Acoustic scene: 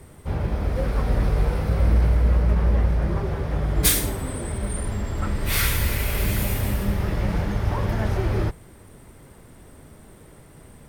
bus